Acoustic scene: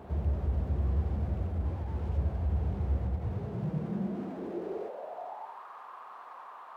park